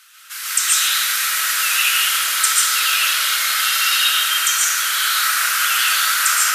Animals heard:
Eastern Chipmunk, Hermit Thrush, Ovenbird, Red-eyed Vireo